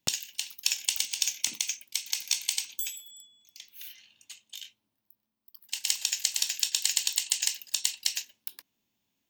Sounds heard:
typing, domestic sounds and home sounds